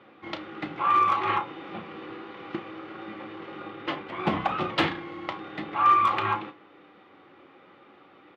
Recording of a bookletizer, which is a device that staples and folds paper, making a simple booklet.